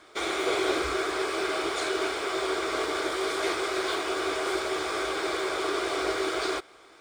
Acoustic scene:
subway